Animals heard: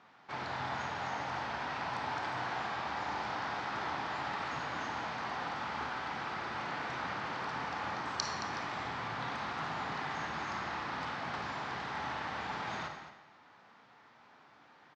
unidentified bird